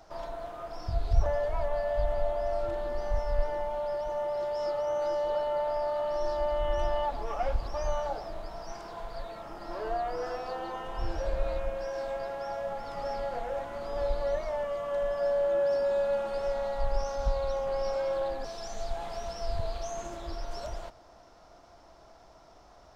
Recording from the rooftops in Marrakech, Morocco, of all the local mosques giving the evening call to prayer.
mosques, muezzin, islam, prayer, morocco